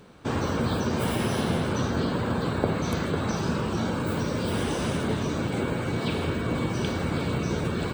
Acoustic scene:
residential area